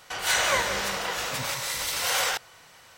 Chant Machine Sound
Recorded as part of my mus152 class with my friends Andrew and Kevin. On a zoom h6 an sm57, an at2020 and a lousy amp.
horror, proceed, spooky, evil, sounds, sinister, terrifying, ghost, thrill, dark, group, creepy, anxious, terror, nightmare, people, voice, noise, scary, Chant, mus152, suspense, phantom, machine, fear, hell, garcia, sac, haunted